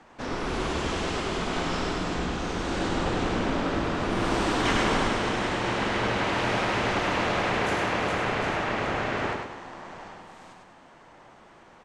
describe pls
noisy drone sounds based on fieldrecordings, nice to layer with deep basses for dubstep sounds
noise, dub, experimental, sounddesign, reaktor, drones, fieldrecording